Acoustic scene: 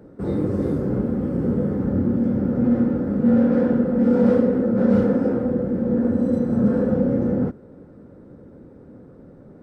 subway